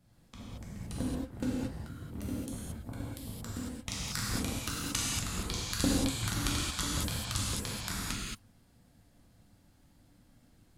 soundscape SGFR maxence et miguel
first soundscape made by pupils from Saint-Guinoux
saint-guinoux, soundscape, cityrings, france